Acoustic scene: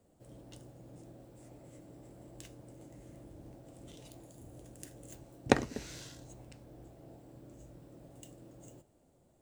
kitchen